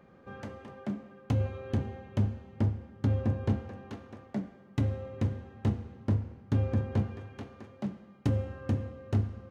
African Drums Loop With A Reverb Piano Playing. It will loop perfectly!
Type: Wave
BPM: 69
Time: 00:00:20